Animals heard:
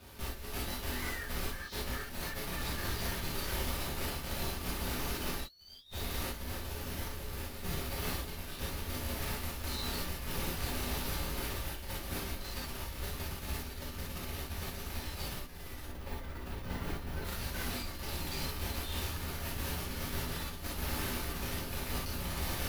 Erckel's Francolin, Hawaii Amakihi